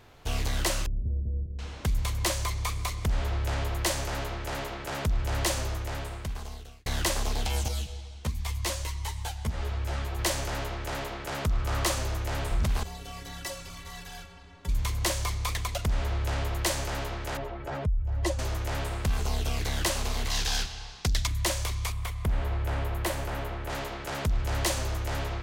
Epic Trap Loop
Track: 50
Genre: Trap Beat
Just trying trap genre. I'm using free cymatics trap starter sample pack.